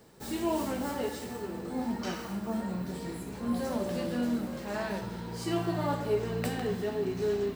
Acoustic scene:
cafe